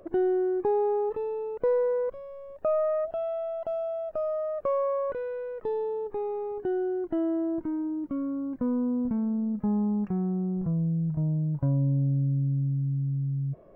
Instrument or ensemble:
electric guitar